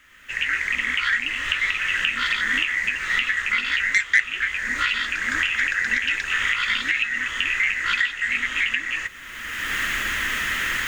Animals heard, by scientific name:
Boana bischoffi, Leptodactylus latrans, Sphaenorhynchus surdus